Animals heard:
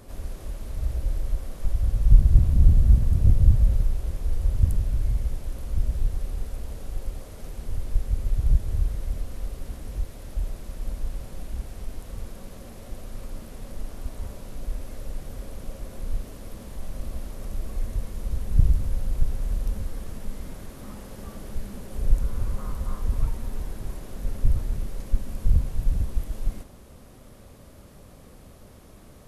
Canada Goose